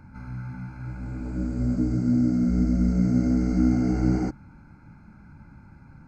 cw monk1
I made this from 10-12 different voices, stretch and reverb it. Just listen.
monk, synthesized, throat